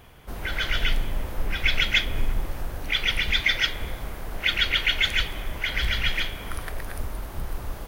Short clip of steller's jay scolding in a forest. Wind in the trees in background. Recorded on an Olympus LS-14.
alarm-call, scolding